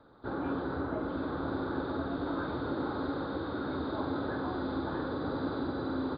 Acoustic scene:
subway